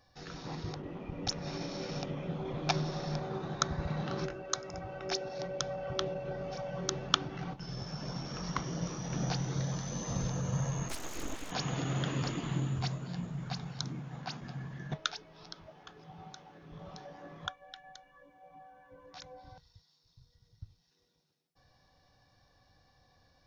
ambient with micro contact